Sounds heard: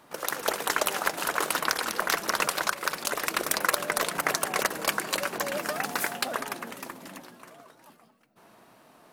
applause, crowd, human group actions